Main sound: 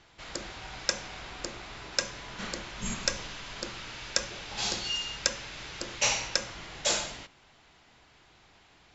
valve